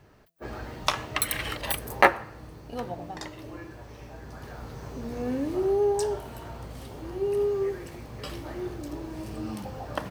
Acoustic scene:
restaurant